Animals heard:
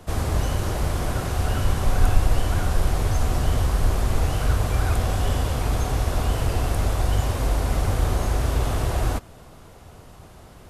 American Crow